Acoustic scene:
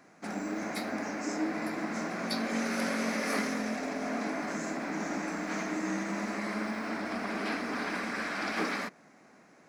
bus